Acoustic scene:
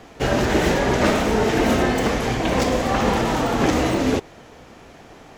crowded indoor